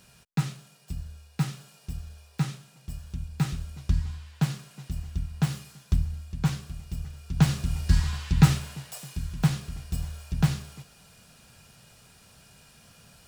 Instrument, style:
drum kit, rock